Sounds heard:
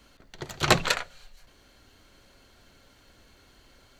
microwave oven, domestic sounds and home sounds